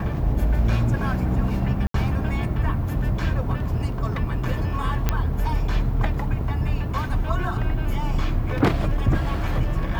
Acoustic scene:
car